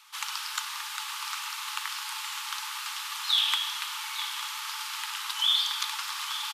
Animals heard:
Blue-headed Vireo